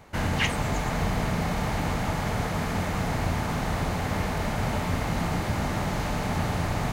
20100307.city.blackbird
Blackbird singing at dawn (or was it the dead of night?), on top of a roof, plus distant traffic rumble. Recorded on a chilly sunday morning near Gran Via (Madrid, Spain). Olympus LS10 internal mics